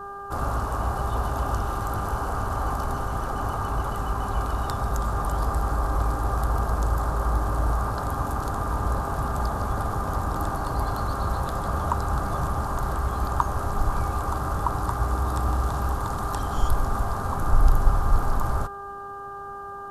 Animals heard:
Common Grackle, Northern Flicker, Red-winged Blackbird